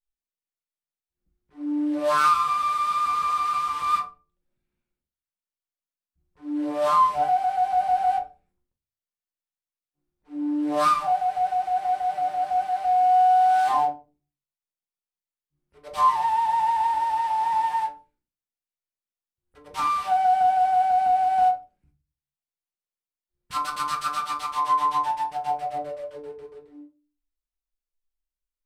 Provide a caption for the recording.
pvc fujara samples 3
Some phrases and swooshes, etc. of PVC fujara flute in D
ethnic-instruments, fujara, overtone-flute, overtones, pvc-fujara, sample, woodwind